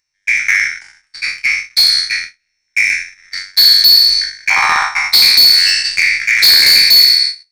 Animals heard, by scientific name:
Dendropsophus nanus, Pithecopus azureus